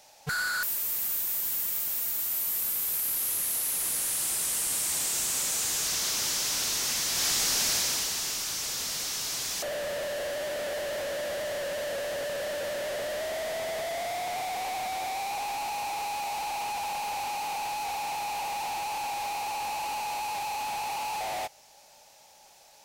scary, creepy, unsettling synth noises. They may be very effective if matched with a rapid succession of disturbing images.